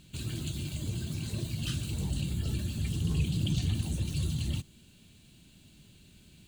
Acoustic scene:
park